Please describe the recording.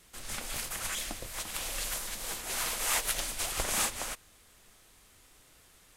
noises from a heavy-duty jacket being put on: nylon fabric rubbing, velcro, zipper and clip. Shure WL183, Fel preamp, Edirol R09 recorder